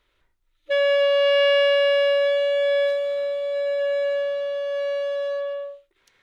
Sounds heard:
wind instrument and woodwind instrument, musical instrument, music